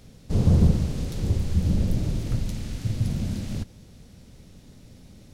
Suburb ambience, light rain, raindrops on concrete, heavy wind, thunders. Recording was made with 3DIO + Sound Devices Mix Pre 10 II.
ambience, lightning, nature, rain, raindrops, storm, suburb, thunder, trees, weather, wind